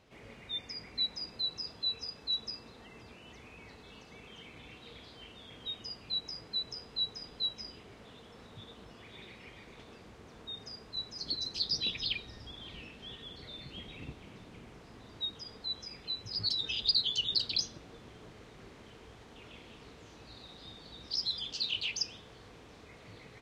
SE ATMO birds meadow distant people
ambience, atmosphere, birds, field-recording, meadow